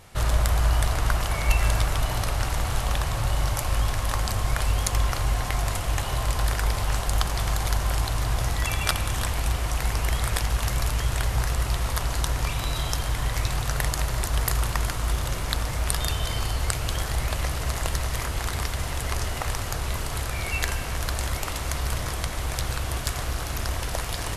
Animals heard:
Wood Thrush